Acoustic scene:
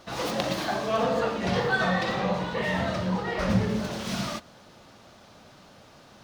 crowded indoor